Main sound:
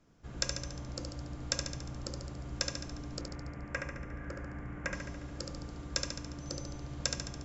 valve